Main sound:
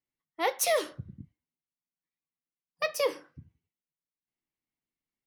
sneeze